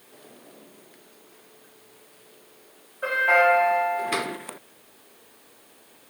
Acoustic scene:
elevator